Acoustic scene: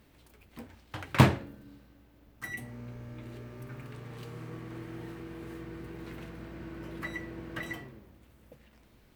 kitchen